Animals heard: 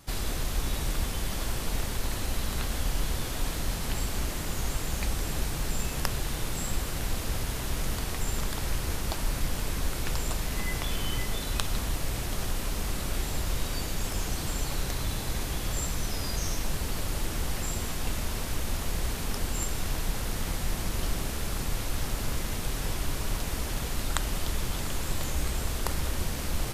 Black-and-white Warbler, Black-throated Green Warbler, Golden-crowned Kinglet, Hermit Thrush, White-throated Sparrow, Winter Wren